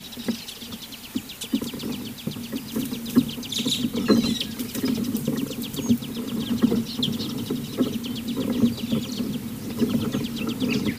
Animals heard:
Scarlet-chested Sunbird